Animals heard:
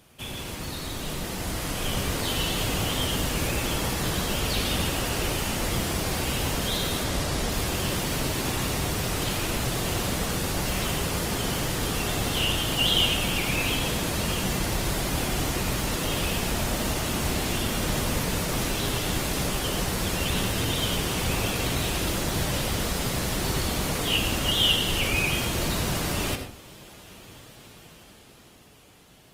Red-eyed Vireo, Scarlet Tanager